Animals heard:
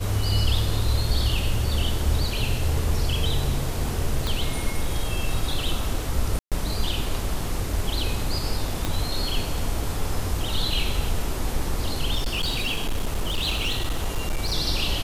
Eastern Wood pewee, Hermit Thrush, Red-eyed Vireo